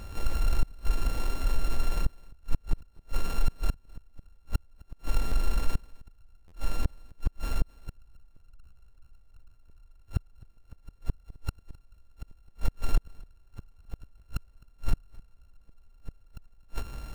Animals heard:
American Robin, Ovenbird